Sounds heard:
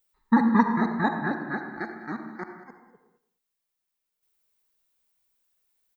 laughter, human voice